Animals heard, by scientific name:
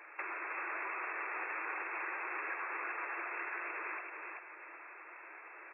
Gomphocerippus rufus